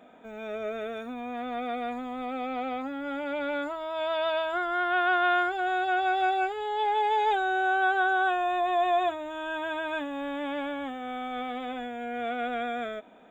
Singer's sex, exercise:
male, scales